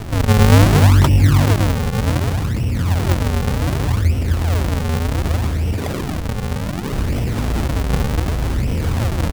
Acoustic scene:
car